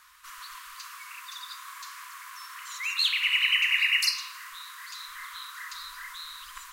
birds singing in a spring afternoon in countryside close to Vada. There may be audible traces of wind noise, cars and children voices in the background